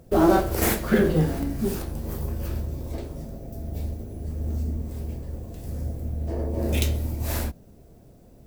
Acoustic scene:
elevator